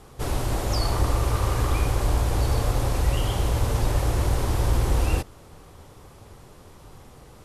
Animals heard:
Gray Catbird, Great Crested Flycatcher